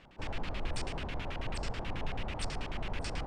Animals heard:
Eastern Chipmunk